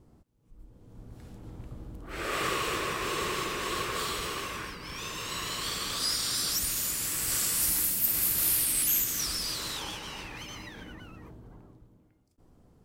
Inhale with Reverb
I inhale and use reverb to make a wind sound.